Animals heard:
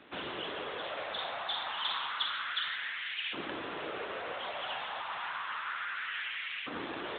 Ovenbird, Red-eyed Vireo